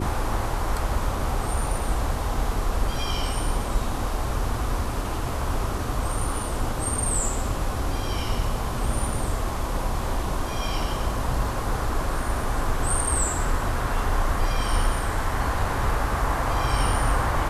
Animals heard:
Blue Jay, unidentified bird